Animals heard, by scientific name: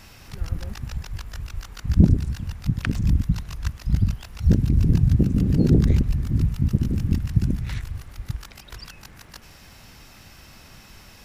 Metrioptera brachyptera